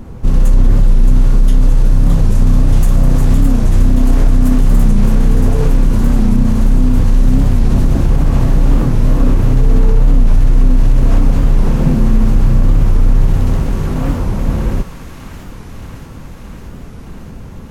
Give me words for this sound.
elevator noise
elevator, mechanic, noise